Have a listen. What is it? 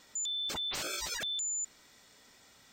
New New Empyrean
healthy, ringtone, robot, ambient, rain, bleep